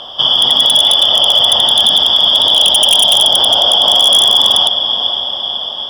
Boreal Chorus Frog
I recorded this from my bedroom window at night. There were cars going by on the road so I tried to filter those sounds out. It's pretty hard to pull this off.
Hope it sounds good!
Sony Cybershot Camera
Audacity (editing)
Frogs, summer, ambiance, animals, nature, field-recording, night